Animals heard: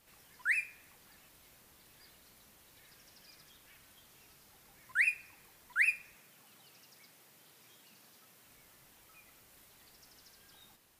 Slate-colored Boubou